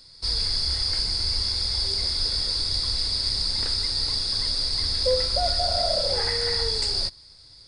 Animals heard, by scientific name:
Boana albopunctata